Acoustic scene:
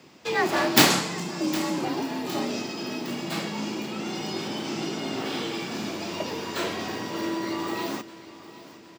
restaurant